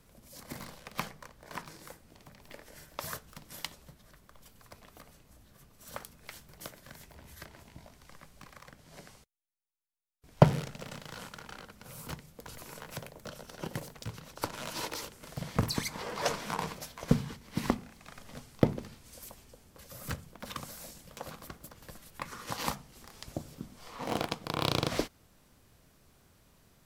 ceramic 18d trekkingboots onoff
Putting trekking boots on/off on ceramic tiles. Recorded with a ZOOM H2 in a bathroom of a house, normalized with Audacity.
steps, footsteps, footstep